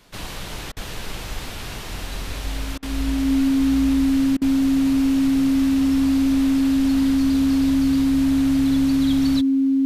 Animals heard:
Black-throated Green Warbler, Ovenbird